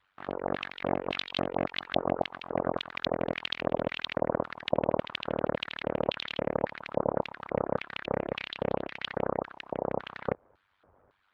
A sound I generated on an M3X analog synthesizer. It is one continuous note. While it was playing I tweaked various filter and modulation parameters (I have no idea about the details). In the middle it kind of sounds like a small-engine airplane flying overhead. (You can even hear the doppler effect!)